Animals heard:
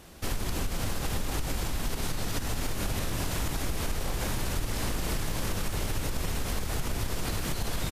Winter Wren